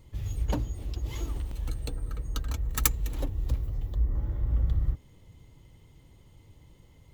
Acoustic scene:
car